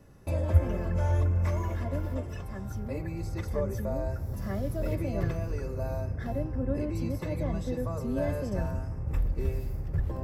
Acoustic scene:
car